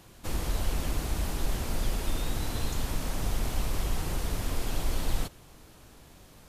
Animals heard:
Eastern Wood pewee, Ovenbird